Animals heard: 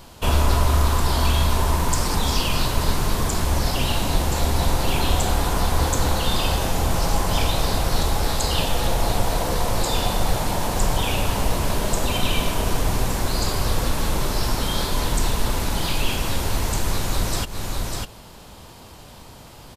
Red-eyed Vireo, Unknown Mammal